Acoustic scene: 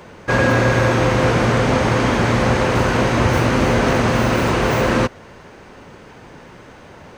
subway station